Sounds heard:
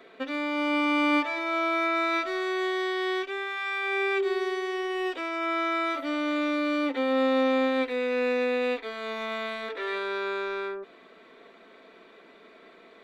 bowed string instrument, musical instrument, music